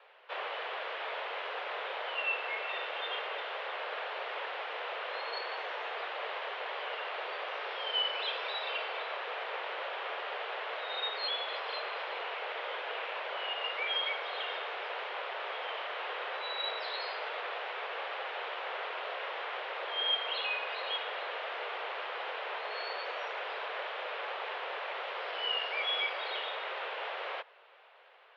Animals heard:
Hermit Thrush, Hermit Warbler, Orange-crowned Warbler